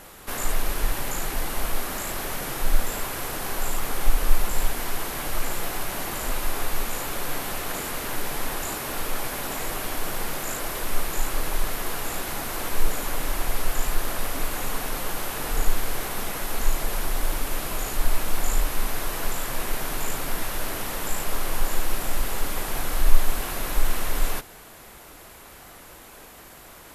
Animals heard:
unidentified bird